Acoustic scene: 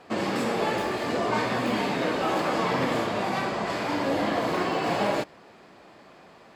restaurant